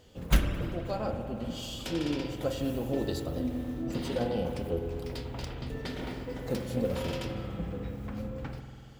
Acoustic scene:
restaurant